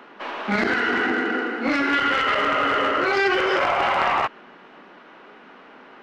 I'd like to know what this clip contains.
Manic evil laugh
Recorded under a long, dark, low bridge on my local canal. Me laughing. Slowed by 5% in Audacity. The result? -a chilling, maniacal, evil laugh.
Recorded late at night in fog - so it felt scary even to us. Recorded using a Sennheiser MKE300 'shotgun' mic.
It was saved... but nothing can save you! "Muh, muh, muh ha ha haaaaa!"
horror, manic, evil, chilling, laugh, echo, fear, scary